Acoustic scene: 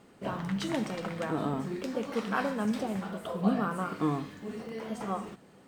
crowded indoor